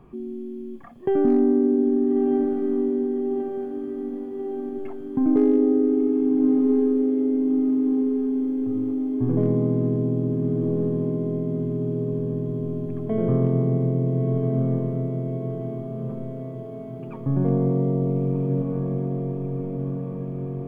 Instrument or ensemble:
electric guitar